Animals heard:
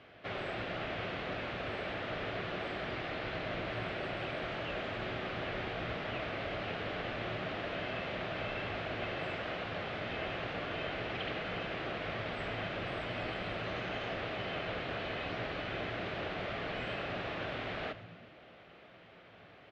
Golden-crowned Kinglet, Red-breasted Nuthatch, Western Tanager